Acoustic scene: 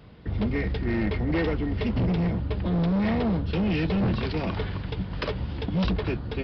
car